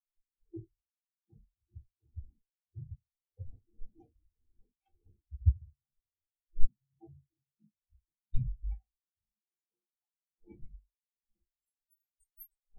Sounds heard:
door open close, footsteps, keychain